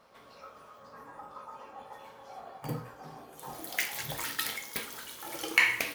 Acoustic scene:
restroom